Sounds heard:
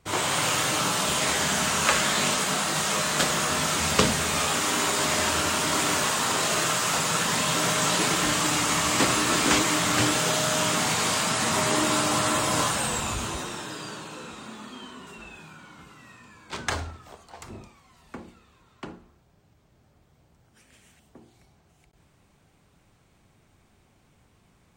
vacuum cleaner, window open close